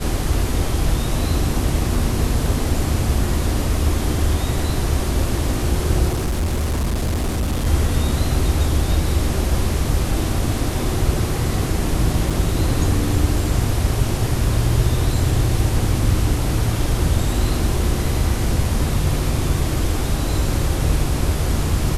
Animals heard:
Eastern Wood-Pewee